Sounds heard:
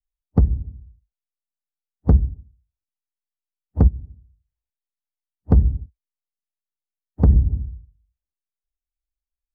thump and thud